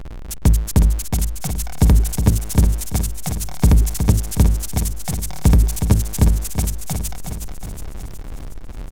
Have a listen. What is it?
132 BPM element for making yer own head-bopping tune.
electronic, funky, rhythmic, techno